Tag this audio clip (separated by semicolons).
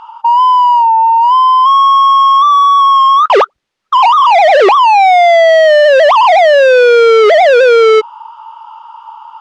analog; feedback-loop; wave